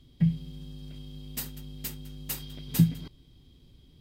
Hi-Hat Guitar Noise 6
Hi-hats and electric guitar.
Recorded with Sony TCD D10 PRO II & 2 x Sennheiser MD21U.
count-to-4, 4, intro, guitar, hihats, count-to-four, four-hits, feedback, hihat, hi-hats, hi-hat, four, 1-2-3-4, electric, 4-hits, get-ready, four-counts, 4-counts, noise